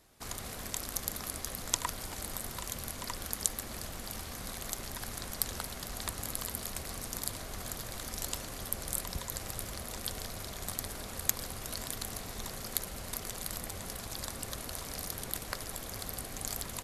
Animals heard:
Wood Duck